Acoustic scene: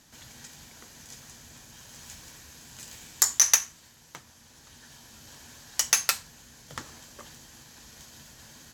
kitchen